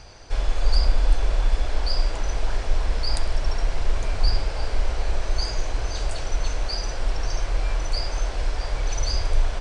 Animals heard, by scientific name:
Adenomera marmorata